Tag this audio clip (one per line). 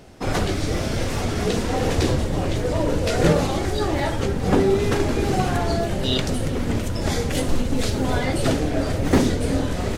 lunch
lunchroom
room
squeak